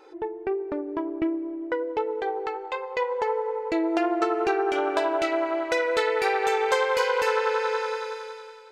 Short little tune made in Ableton